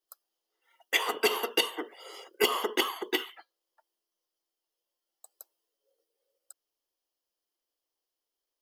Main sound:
cough